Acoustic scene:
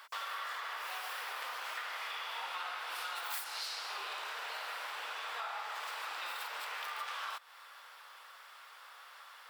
subway station